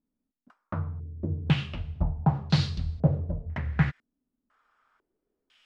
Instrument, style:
drum kit, rock